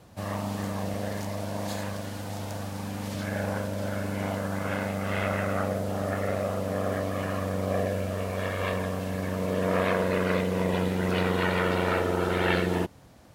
29072014 campsite afternoon
Afternoon at a campsite in Nottinghamshire. There's light wind, a plane, birds, maybe sme water noises (this sound was recorded next to the River Trent- see geotag) and even an icecream van.
aeroplane, afternoon, airplane, ambience, ice, icecream-van, jingle, river, water